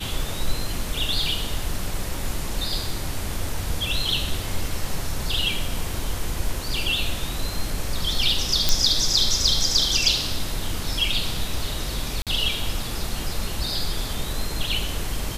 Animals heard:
Eastern Wood pewee, Ovenbird, Red-eyed Vireo